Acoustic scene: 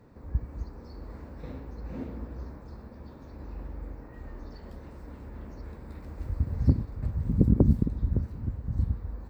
residential area